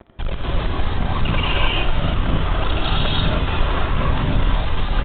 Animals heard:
American Crow, Indigo Bunting, Red-eyed Vireo